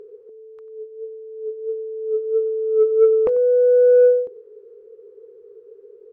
PALANDJIAN Camille 2014 2015 resonance1
THE DIFFERENT CREATION STEPS
- Creation of a sinusoidal sound of 3s with a frequency of 440Hz (La)
- Creation of an other sinusoidal sound of 1s at the end of the first one, with a frequency of 493,9Hz (Si)
- Fade-out effect to gradually decrease the sound volume between 3,80 and 4,00s
- Modification of the envelope at the end of the sound
- Wahwah effect with the following parameters :
LFO Frequency - 1,5Hz
Start-up phase - 0 deg
Depth - 30%
Resonance - 4.0
Wha frequency lag - 30%
- Modification of the sound's envelope to obtain a crescendo effect
resonance, science-fiction, sonar, suspens, wahwah